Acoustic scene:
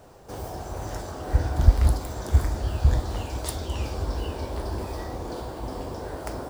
park